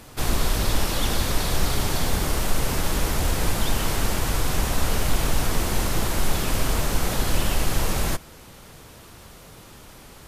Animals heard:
Ovenbird, Red-eyed Vireo